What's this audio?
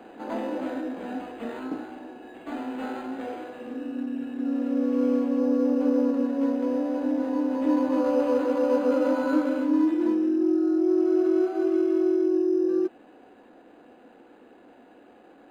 Vocalists in electroacoustic music
This is a recording made in a rehearsal session for an electroacoustic orchestra. The humming of female vocalists is processed to produce an ambient creepy effect.
baglama, creepy, electro-acoustic, geo-ip, humming, vocal